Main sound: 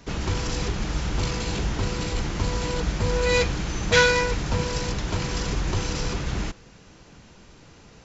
slide rail